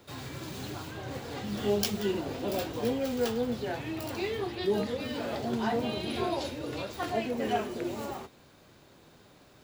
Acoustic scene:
park